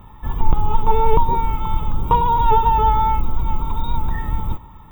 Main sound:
mosquito